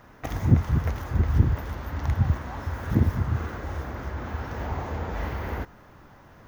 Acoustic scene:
park